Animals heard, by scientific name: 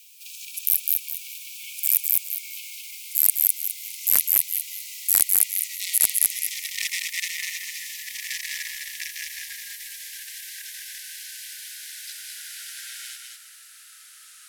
Poecilimon gracilis